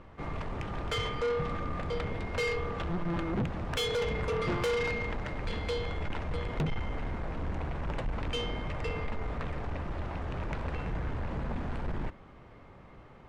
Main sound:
cowbell